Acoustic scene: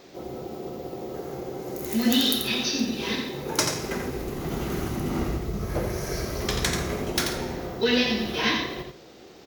elevator